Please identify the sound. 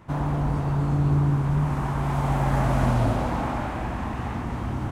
Ben Shewmaker - Traffic on 88th
I recently discovered that my department at the University of Miami has a Tascam DA-P1 DAT recorded and an Audio-Technica AT825 mic that I can check out and use for whatever I want. So I just went out to a busy street, in this case west 88th, and started recording the traffic. But after only 3 minutes, the battery died (which I had just fully charged before I left!), so I'm afraid the battery may be shot.